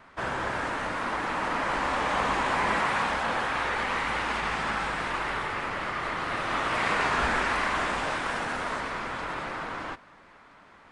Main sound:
car